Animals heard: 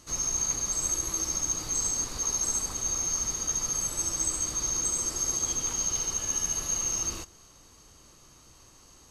Elegant Woodcreeper